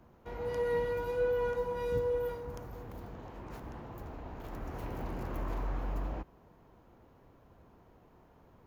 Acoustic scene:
street